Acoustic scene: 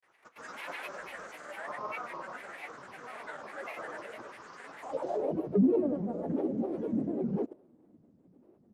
crowded indoor